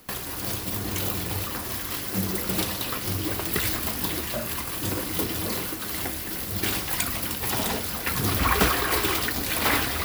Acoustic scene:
kitchen